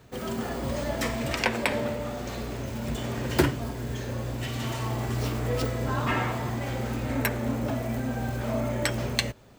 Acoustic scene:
restaurant